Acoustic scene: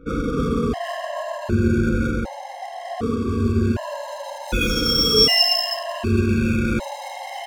subway station